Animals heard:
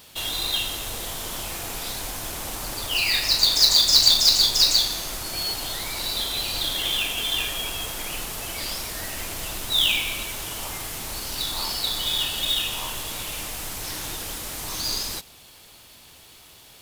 Ovenbird, Rose-breasted Grosbeak, Veery, White-throated Sparrow